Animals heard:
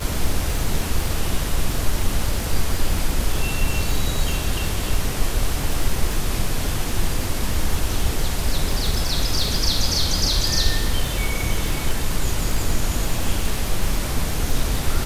Black-capped Chickadee, Hermit Thrush, Ovenbird